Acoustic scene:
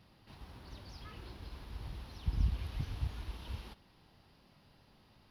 park